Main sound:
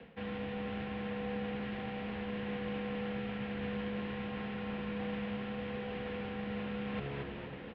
fan